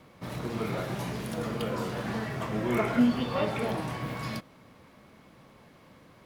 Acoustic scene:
crowded indoor